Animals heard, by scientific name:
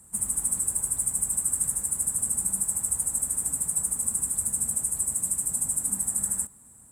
Tettigonia cantans